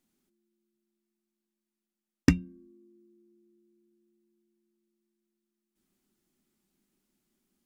hit - metallic resonant
Hitting the base of the microphone stand.
If you want to tell me you've used something I've uploaded, that would be cool. Even better if you want to share a link to it. It's neither expected, nor required.
metallic, resonant, percussion, hit